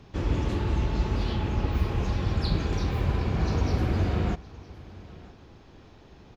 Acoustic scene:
subway station